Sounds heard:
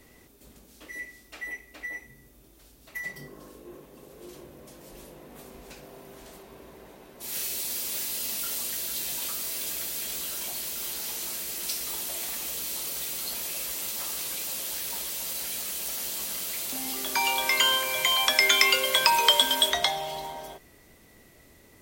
footsteps, microwave, phone ringing, running water